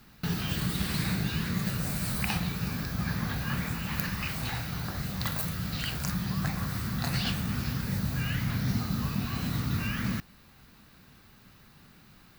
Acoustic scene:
park